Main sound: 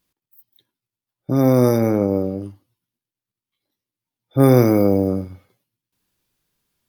sigh